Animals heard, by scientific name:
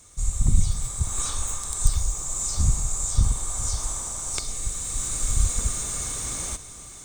Neotibicen latifasciatus